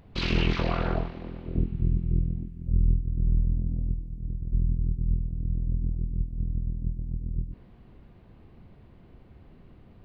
Le Radio
While experimenting with Ableton's external effect support I plugged a Telecaster in to a home made fuzz factory clone and routed it through a Nord Modular and Moog Minitaur. Then the Telecaster started picking up French radio and this happened.